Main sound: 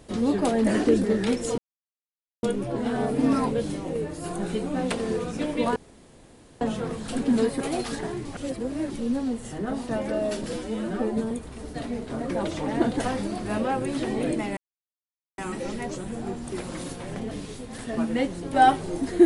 speech